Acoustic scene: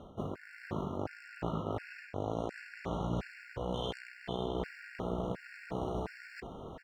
street